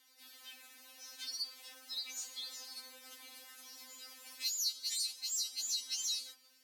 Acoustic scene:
park